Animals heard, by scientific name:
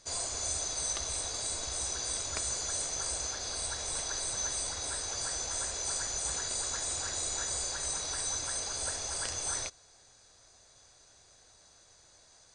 Leptodactylus notoaktites